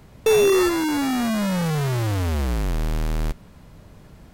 Bassy Sweepdown Talker
8-bit, arcade, chip, chippy, chiptune, lo-fi, noise, retro, vgm, video-game